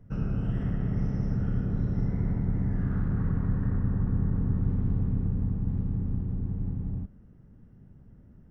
deep cavern
A dark reverb laden sound like the depths of a cave with strange inhuman voices in the background. Part of my Strange and Sci-fi 2 pack which aims to provide sounds for use as backgrounds to music, film, animation, or even games.
ambience, atmosphere, cinematic, dark, electro, electronic, music, noise, processed, sci-fi, synth, voice